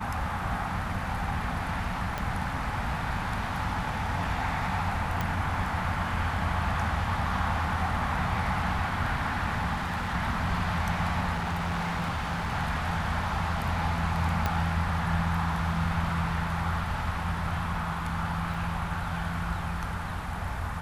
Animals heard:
Northern Cardinal